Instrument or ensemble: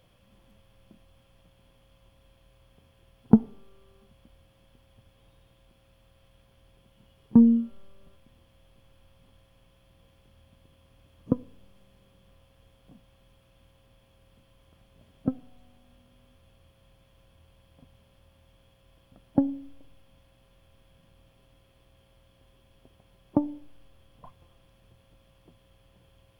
electric guitar